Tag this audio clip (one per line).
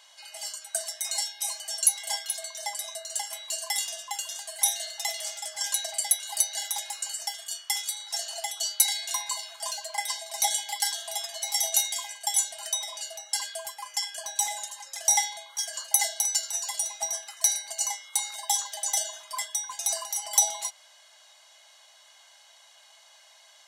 cowbells
countryside
farm
herd
Switzerland
Mountain-cows
mooing
cattle
Swiss-cows
cows
moo
cow
Astbury
pasture